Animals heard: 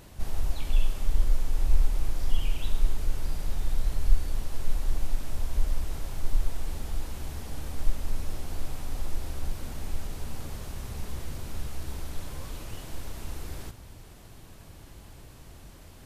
Eastern Wood pewee, Red-eyed Vireo